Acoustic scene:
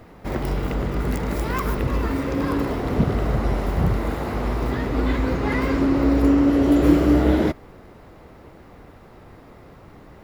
residential area